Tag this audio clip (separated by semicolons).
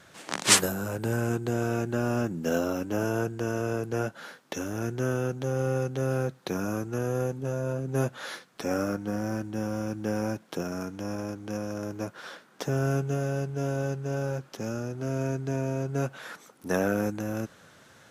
song; music-box; musical; meloday; dream; chorus